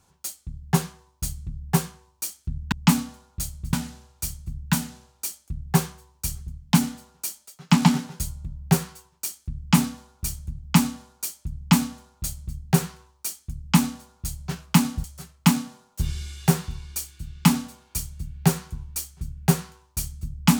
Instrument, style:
drum kit, rock